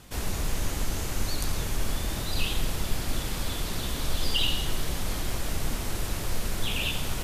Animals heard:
Eastern Wood pewee, Ovenbird, Red-eyed Vireo